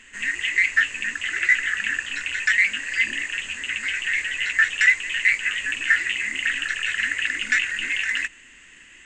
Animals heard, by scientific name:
Boana bischoffi, Dendropsophus minutus, Leptodactylus latrans, Sphaenorhynchus surdus